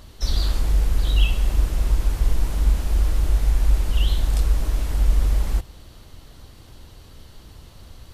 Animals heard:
Canada Warbler, Red-eyed Vireo